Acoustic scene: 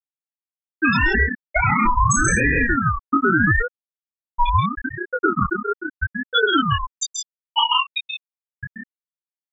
subway station